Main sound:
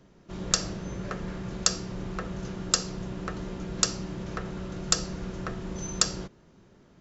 valve